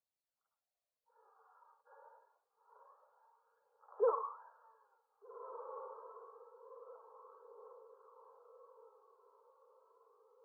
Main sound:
sneeze